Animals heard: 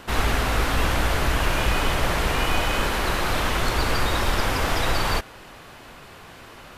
Red-breasted Nuthatch, Winter Wren